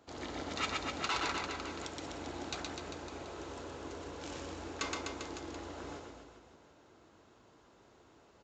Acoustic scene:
kitchen